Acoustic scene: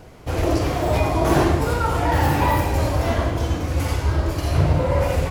restaurant